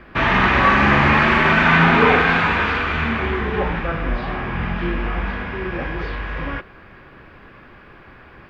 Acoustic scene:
residential area